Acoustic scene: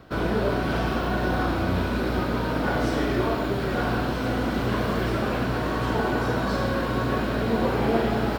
subway station